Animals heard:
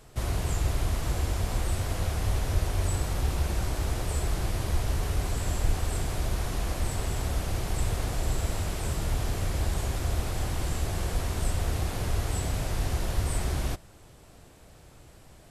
unidentified bird